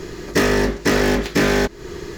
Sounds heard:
coffee machine